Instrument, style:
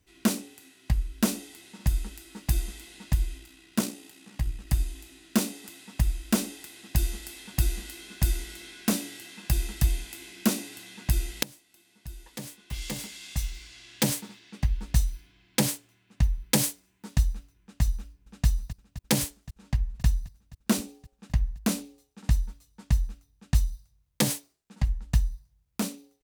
drum kit, hiphop